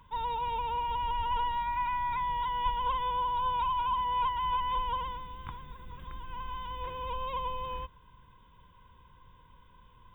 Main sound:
mosquito